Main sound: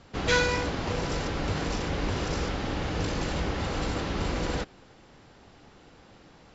slide rail